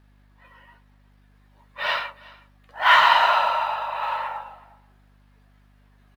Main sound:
sigh